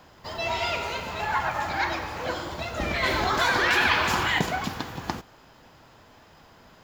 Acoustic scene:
park